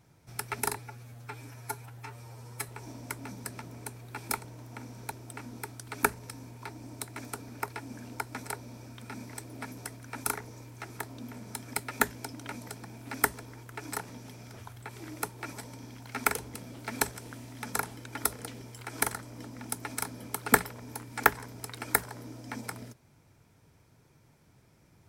A wonderful recording symbolic of something many of us do every day -- making coffee. Recorded using my trusty Zoom H-4N recorder using its built-in stereo microphones. Recorded at 4:45 in the morning so other usual daytime house/city noises are not here.
morning-coffee, coffee, coffee-pot, water, gurgling